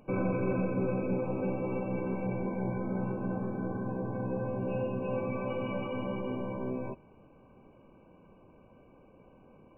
001 - ONE OF THOSE NIGHTS
abstract ambient soundscape
a digital sound created with audition mixing samples created with several free vst synths
created during the summer of 2016
2016, abstract, ambient, audition, free, sound, soundscape, synth, vst